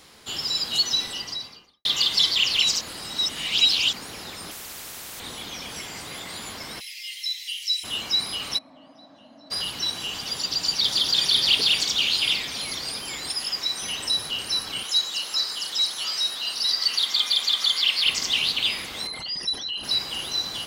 Dawn Chorus Scotland
A recording of the dawn chorus on an Olympus LS-5 digital audio recorder. Recording made on a small camp site in Arrochar Argyll 01/05/13.
birdsong, dawn-chorus, scotland